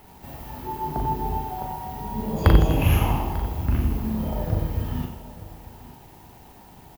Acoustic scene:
elevator